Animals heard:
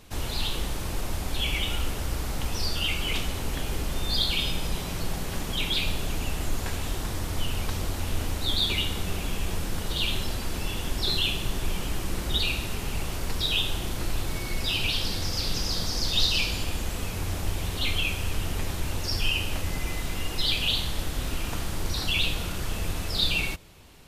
Hermit Thrush, Ovenbird, Red-eyed Vireo